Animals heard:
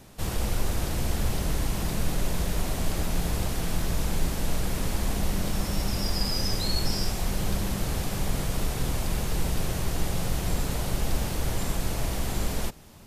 Black-throated Green Warbler